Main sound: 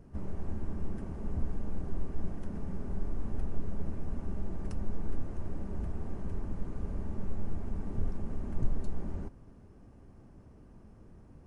airplane